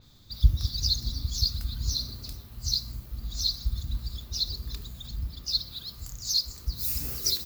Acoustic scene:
park